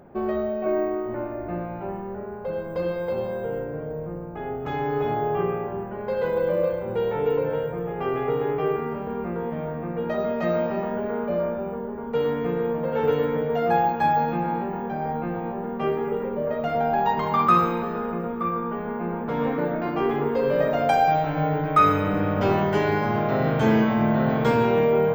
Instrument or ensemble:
solo piano